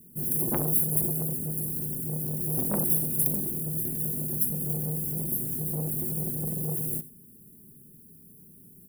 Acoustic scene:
restroom